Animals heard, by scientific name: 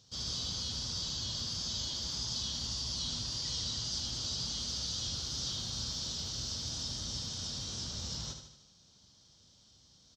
Neotibicen pruinosus